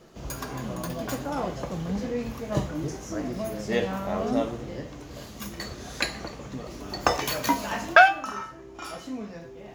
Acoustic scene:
crowded indoor